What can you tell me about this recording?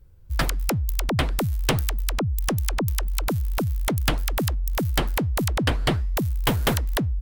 Modular Doepfer Beat
A Beat Made with Modular Synth Doepfer with West Coast Style (FM synthesis, vactrol lopass gate and filter, waveshaping)